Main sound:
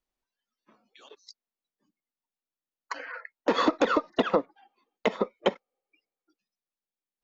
cough